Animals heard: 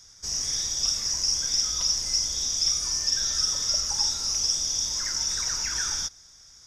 Collared Trogon, Hauxwell's Thrush, Russet-backed Oropendola, Thrush-like Wren